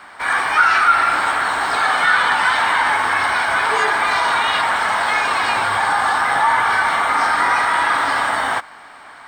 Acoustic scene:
residential area